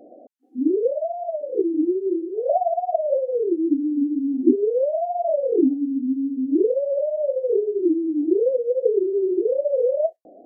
Created with an image synth program, these are modified images of brainwaves set to different pitch and tempo parameters. File name indicates brain wave type. Not for inducing synchronization techniques, just audio interpretations of the different states of consciousness.
synth, sythesized, image, brain